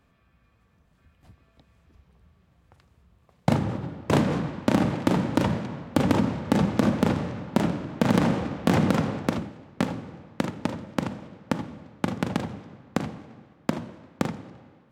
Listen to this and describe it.
Fireworks by a fiesta in la Instinción, Almería
boom, explosion, fiesta, fire-crackers, firecrackers, fire-works, fireworks, rocket, rockets, village